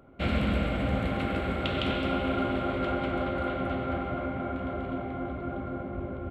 Abadoned Nuclear Factory